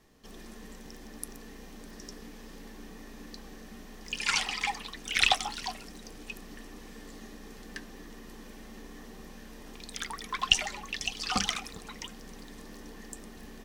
Recording of a paddling sound done in a plastic utility sink. Because the sound is very quiet, there is a moderate amount of noise. Sounds very good when played quietly with reverb. Originally recorded for use in a play.